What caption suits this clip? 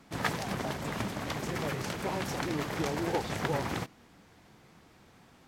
Helsinki City Maraton 2015. Juoksijoita ohi jatkuvana massana, ryhmiä. Askeleita, juoksuaskeleita, puhetta. Muovisia vesimukeja pudotetaan maahan.
Äänitetty / Rec: Zoom H2, internal mic
Paikka/Place: Suomi / Finland / Helsinki
Aika/Date: 15.08.2015